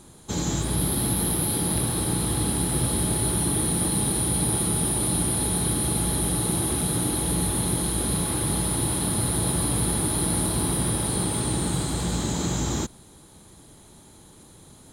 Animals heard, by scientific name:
Platypleura takasagona